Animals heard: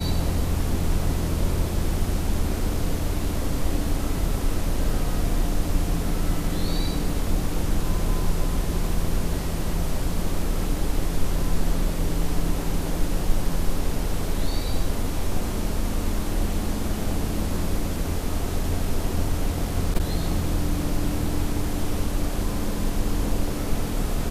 Hermit Thrush